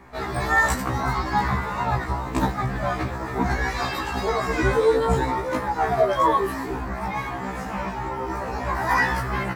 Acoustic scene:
park